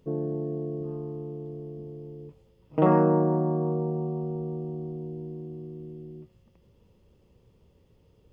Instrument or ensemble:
electric guitar